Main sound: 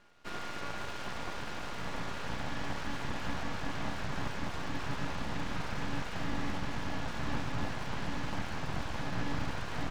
fan